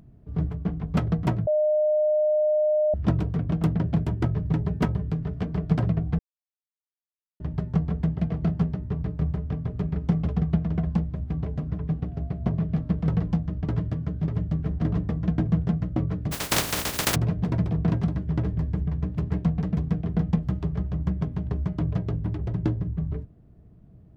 sunrise drums burningman 2013
Trio of drummers playing, right at the crack of dawn, near the temple.
Burning, Drummers, Drums, howls, man, playa, sunrise